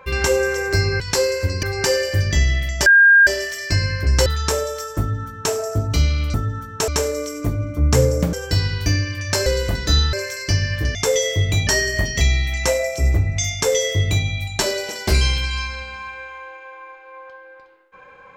A tropical cruise through the Bahamas. Give a hand for Betty & the band, playing every evening 5 - 8 in the sunset bar.
Although, I'm always interested in hearing new projects using this sample!
music, pacific, wave, double-bass, marimba, smooth, drums, chill, background, island, sound, guitar, mellow, loop, tropical, beach